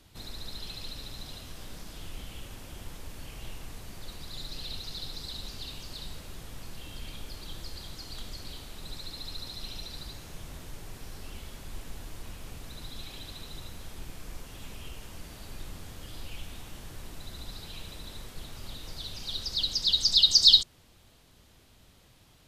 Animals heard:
Dark-eyed Junco, Ovenbird, Red-eyed Vireo, Wood Thrush